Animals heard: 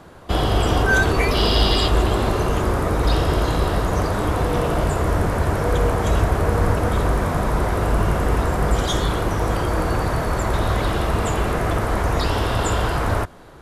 Common Grackle, Red-winged Blackbird, Tufted Titmouse